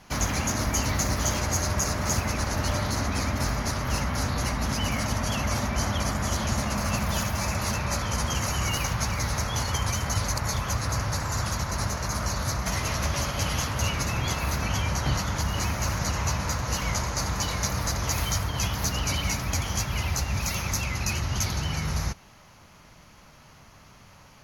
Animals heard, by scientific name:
Magicicada septendecula